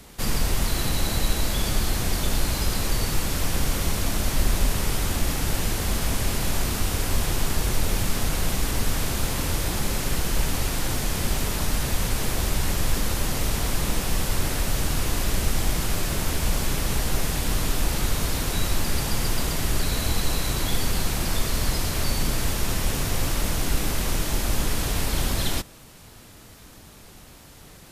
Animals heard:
Ovenbird, Winter Wren